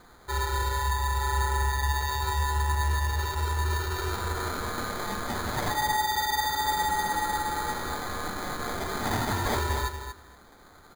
lots of cool ring modulated guitar noise
distortion, guitar, noise, ring-modulation